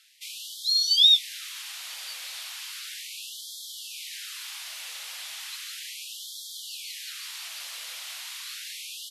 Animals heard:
Hawaii Amakihi